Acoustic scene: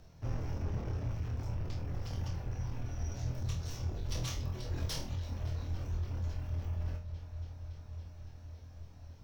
bus